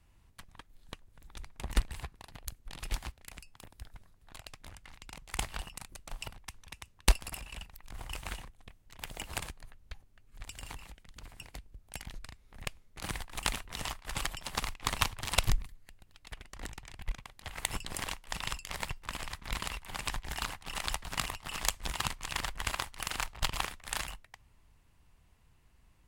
Rubik's Cube: section rotations pt.2
This is the recording of a Rubik's cube manipulation.
I recorded myself rotating the Rubik's cube sections in variuos directions and at variuos speed.
Typical plastic and metallic sounds.
Cube, manipulation, rotation, Rubik